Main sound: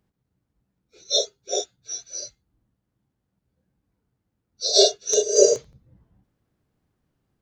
sniff